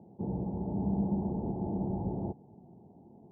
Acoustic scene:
car